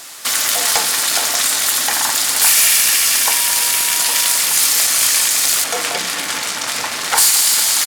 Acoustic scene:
kitchen